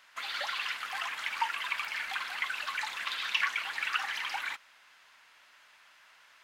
A stereo field-recording of a wooded mountain stream. Rode NT-4 > FEL battery pre-amp > Zoom H2 line in.
ambiance, ambience, birds, brook, field-recording, gurgle, mountain, mountain-stream, nant, nant-y-mynydd, stereo, stream, tarn, water, xy